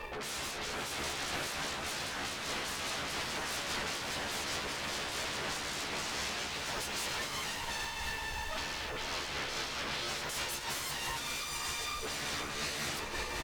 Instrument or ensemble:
wind octet